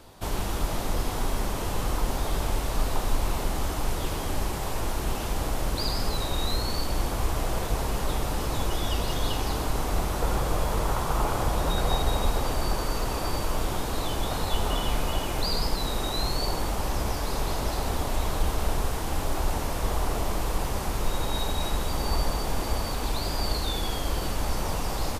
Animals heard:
Black-capped Chickadee, Chestnut-sided Warbler, Eastern Wood pewee, Veery, White-throated Sparrow